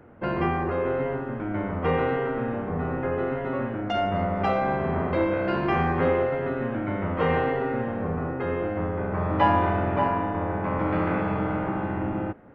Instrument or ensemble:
solo piano